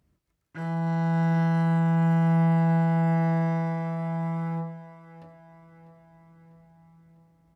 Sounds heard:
bowed string instrument, musical instrument, music